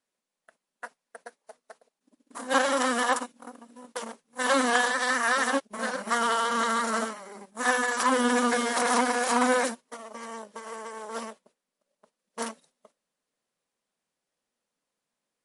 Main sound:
insect buzz